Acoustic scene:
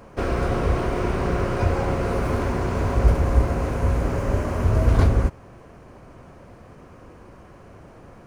subway